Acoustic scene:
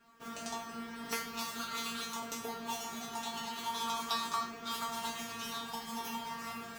restroom